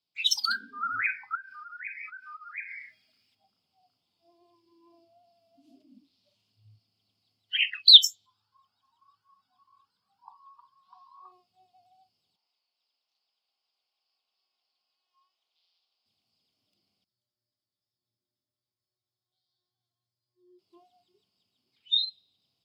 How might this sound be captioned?
Eastern Whip-poor-will Desert Natural Area 28 May 2016
Eastern Whip-poor-will, recorded 28 May 2016 in Desert Natural Area, Marlborough, Middlesex Co, Massachusetts, USA. Also heard: Gray Catbird, Eastern Towhee, American Woodcock, traffic noise, aircraft, etc.
Recorder: Fostex FR-2LE CF
Microphones: AT4022 X2 housed in a Stereo Ambient Sampling System (quasi-binaural recording)
Accessories: DSLR frame, SASS, monitoring headphones
soundscape, Eastern-whip-poor-will, field-recording, natural, bird-song, ambient-sound